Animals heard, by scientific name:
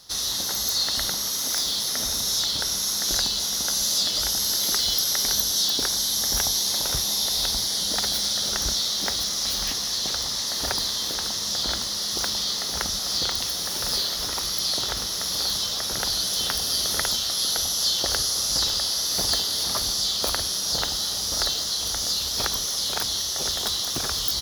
Neotibicen winnemanna